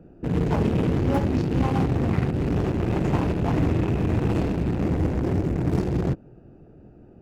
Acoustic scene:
subway